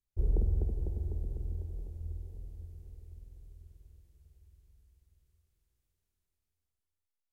A deep hit with echo, perfect for trailer, drama or suspense. A classic. Commonnly used in blockbuster, made with vst.